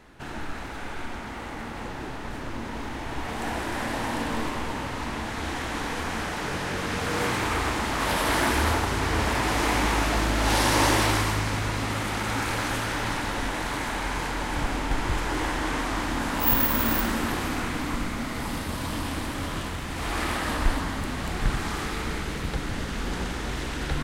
ambiance traffic people on the street 001
street sounds: traffic/cars people walking by and talkinng
ambiance, ambience, ambient, atmo, atmos, atmosphere, atmospheric, background, background-sound, cars, city, field-recording, general-noise, noise, people, soundscape, steps, street, talking, traffic, voice, walking